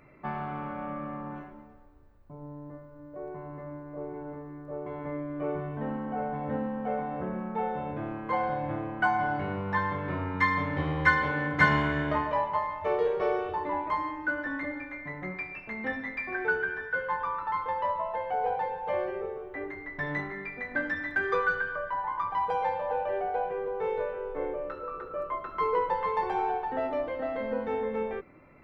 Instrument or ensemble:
solo piano